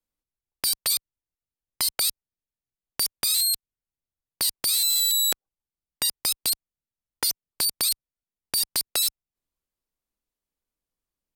Mario APC
Just jamming on my APC. Making broken sounds.
apc, atari, atari-punk-console, broken, chip, chipbending, circuit, circuit-bending, console, databending, glitch, punk, raw, retro